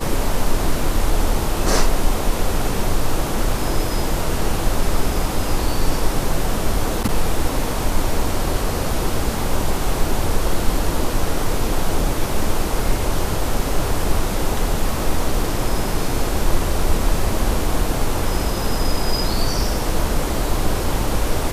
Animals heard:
Black-throated Green Warbler